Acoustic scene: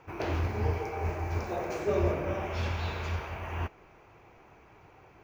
elevator